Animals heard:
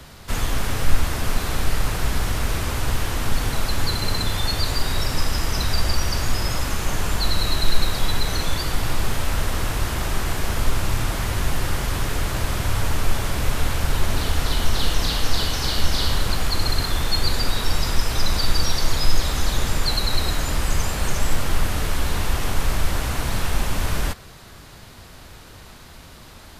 Black-throated Green Warbler, Blackburnian Warbler, Ovenbird, Winter Wren